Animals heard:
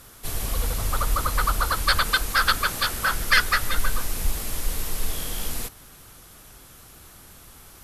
Eurasian Skylark, Kalij Pheasant